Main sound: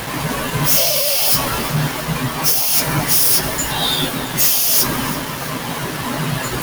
sniff